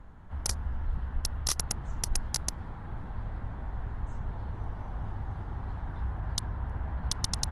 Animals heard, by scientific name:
Magicicada septendecula